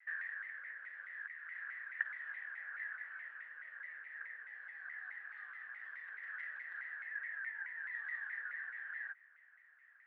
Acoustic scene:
cafe